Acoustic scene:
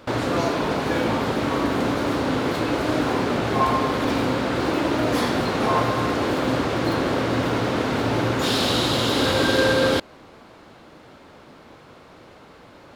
subway station